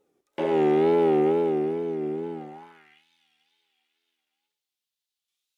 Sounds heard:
bowed string instrument, musical instrument, music